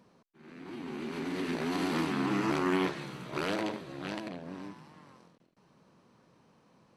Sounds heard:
motorcycle, motor vehicle (road), vehicle